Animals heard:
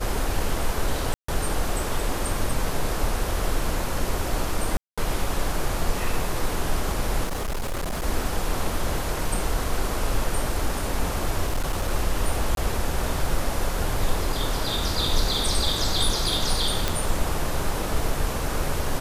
Eastern Chipmunk, Ovenbird